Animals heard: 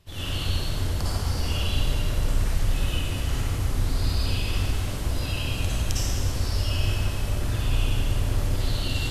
Red-eyed Vireo